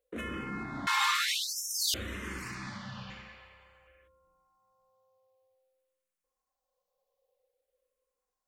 Chime of Doom
Big orchestral Chime playing C key with other instruments.
dark, doom, orchestra, effect, short, hit, low, movie, violins, chimes, cinematic, scary, chime, symphonic, tense, orchestral, bend-up, massive, up, strings, sting, film, accent